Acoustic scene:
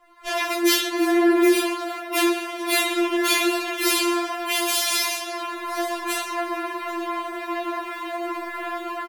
elevator